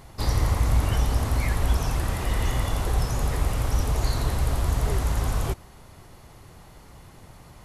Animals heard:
Common Yellowthroat, Gray Catbird